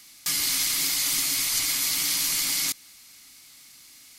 Bathtub Filling
Bathtub
Sounds Will Be Done Boys
Filling, Fill, Bath